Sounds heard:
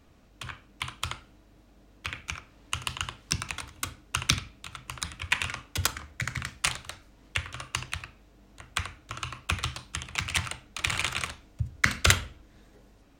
keyboard typing